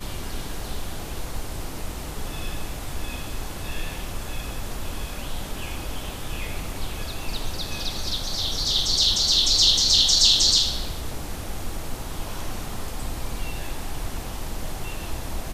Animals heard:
Blue Jay, Ovenbird, Scarlet Tanager